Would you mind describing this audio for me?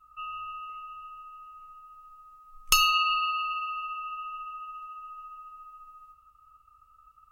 Bell Short Quiet Tings
Quiet tings made by gently tapping a 6" bell with the clapper. Recorded with an RV8 large diaphram condensor mic.
Bell, Ringing, Ting